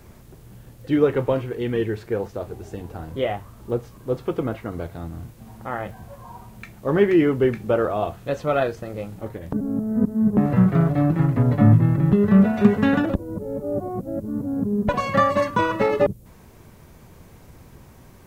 guitar tape techniques
guitar recorded on tape, then cut and spliced
A, tape, guitar